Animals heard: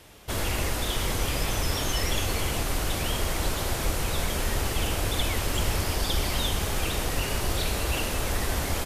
Black-headed Grosbeak, Hermit Warbler